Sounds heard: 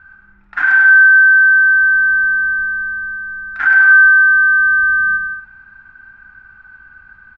bell ringing